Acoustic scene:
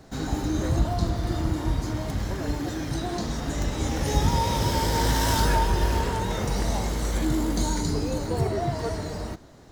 street